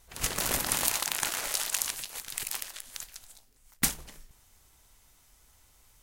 wad up2
rounded, papers, paper